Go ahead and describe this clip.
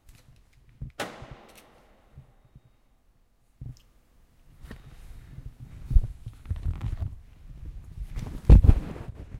Pulling keys out of the ignition and slamming the door of a car in a big reverberant city multi-storey car park.